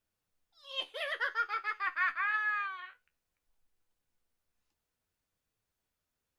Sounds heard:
laughter, human voice